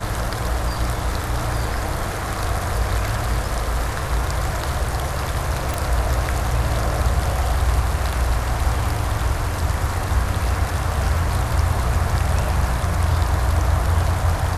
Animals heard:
Gray Catbird